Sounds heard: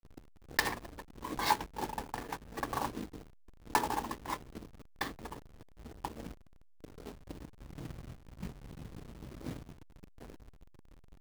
cutlery dishes